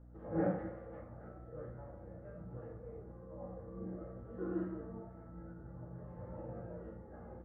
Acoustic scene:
crowded indoor